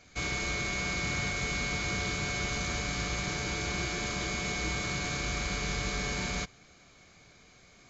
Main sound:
pump